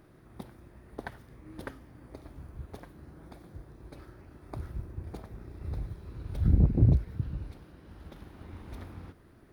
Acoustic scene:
residential area